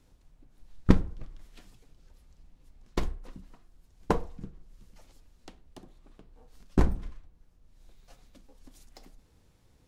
Things falling on the floor
falling, floor, things